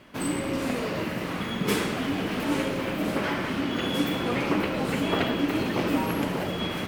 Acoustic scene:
subway station